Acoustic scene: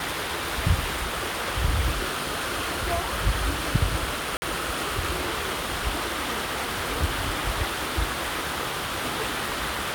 park